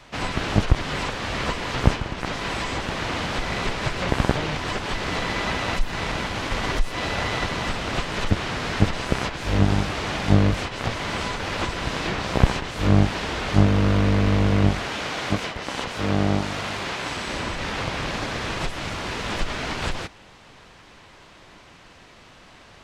FM/AM Radio noise ruido
FM and AM Radio noises recorded directly from a 90s radio. First part is FM and second is AM.
Interface: Tascam US-122
Software: Reaper
fm, noise, noisy, radio, ruido, sintonizando, sintonizar, tuning